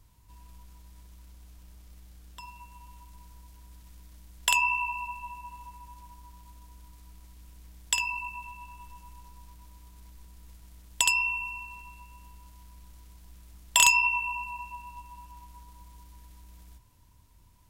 The clinking of two crystal wine glasses, initially filled with water. Recorded with a cheap Labtec LVA-8450 headset. Mono, unprocessed.